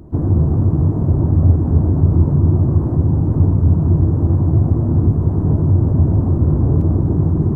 and sound editing.
ambience, ambient, scooba, soundscape, synthetic, underwater, water